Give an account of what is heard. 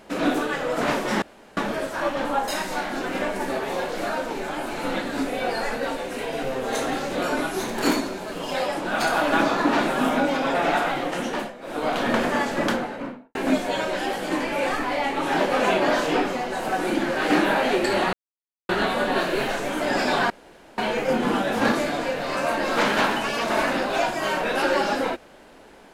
cafe ambience barcelona
This recording is done with the roalnd R-26 on a trip to barcelona chirstmas 2013.